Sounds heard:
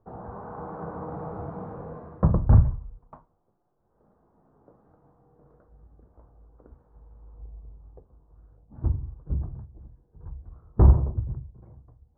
door open close, footsteps, vacuum cleaner, wardrobe drawer open close